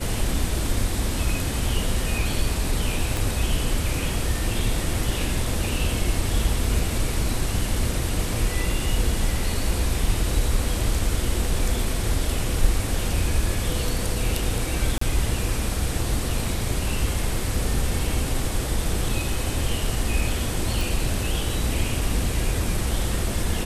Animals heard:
Scarlet Tanager, unidentified bird